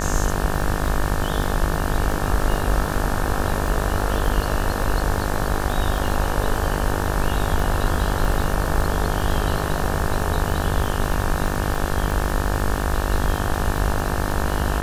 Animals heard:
Blue-headed Vireo, Red Crossbill